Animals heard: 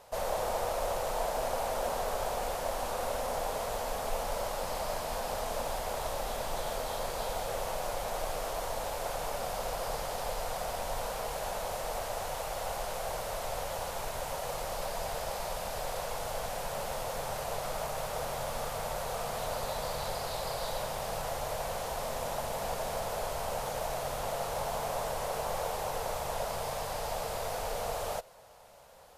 Dark-eyed Junco, Ovenbird